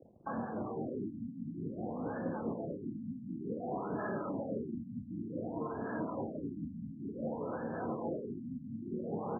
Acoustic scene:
cafe